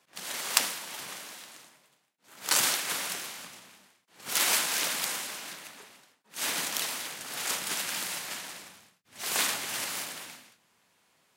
Leave reed rustle
Wind rustling leave / reed
reed, nature